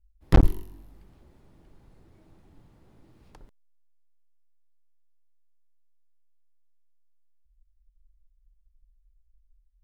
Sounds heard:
thump and thud